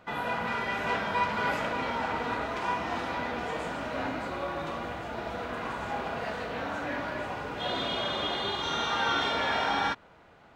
20100711.worldcup.14.celebration
people celebrating the victory of Spain in the 2010 FIFA World Cup final (Spain-Netherlands). Sennheiser MKH60 + MKH30 into Shure FP24 preamp, Olympus LS10 recorder